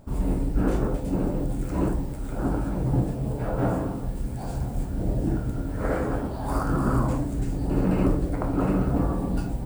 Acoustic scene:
elevator